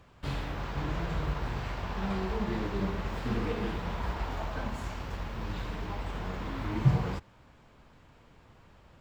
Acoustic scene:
cafe